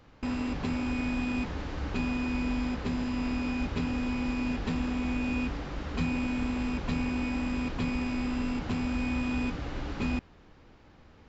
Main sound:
slide rail